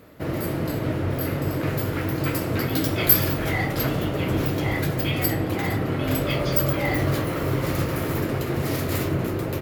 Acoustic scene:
elevator